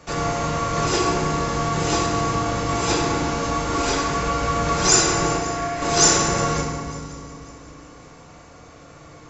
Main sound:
slide rail